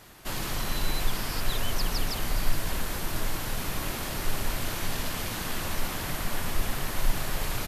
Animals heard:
White-crowned Sparrow